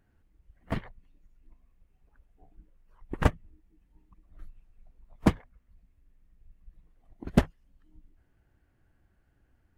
Store Tossing Down Small Box2
produce, clunk, ambience, food, crinkle, can, store, checkout, clink, cooling